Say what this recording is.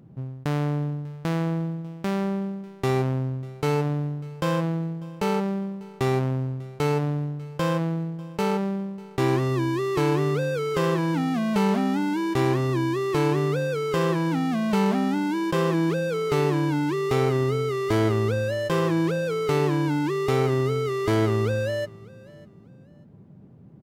Pixel Song # 25
Loopable, Music, Pixel